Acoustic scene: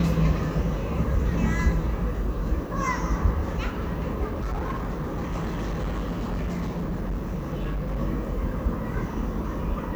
residential area